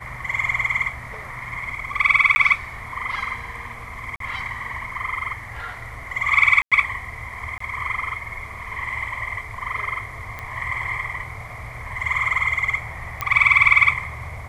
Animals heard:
Great Blue Heron